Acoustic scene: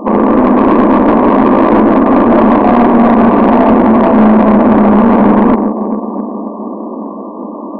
residential area